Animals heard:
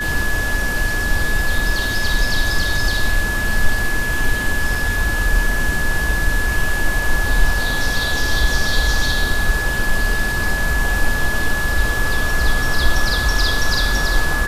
Ovenbird, Pine Warbler, Red-eyed Vireo